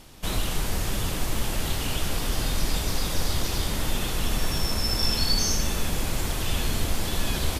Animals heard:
Black-throated Green Warbler, Ovenbird, Red-eyed Vireo